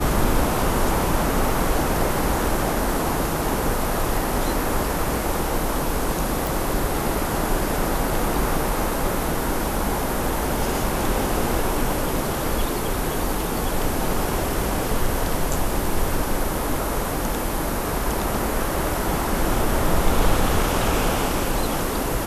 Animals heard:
Hawaii Amakihi